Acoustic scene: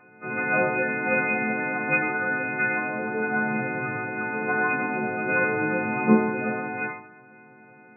crowded indoor